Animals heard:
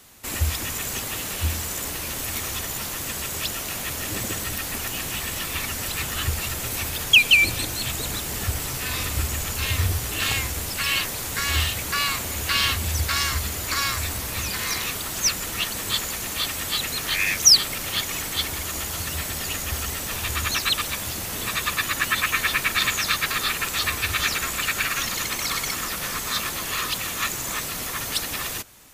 Egyptian Goose